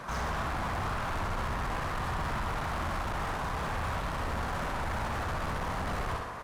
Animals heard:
Yellow Warbler